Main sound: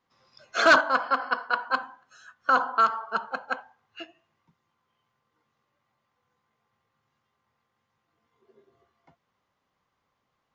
laughter